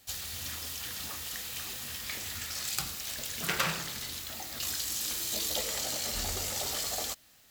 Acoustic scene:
restroom